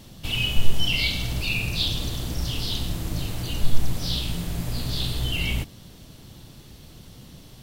Stereo binaural recording of a quiet city neighbourhood, birds singing just before dawn. A bit of traffic.
birds, city, field-recording, morning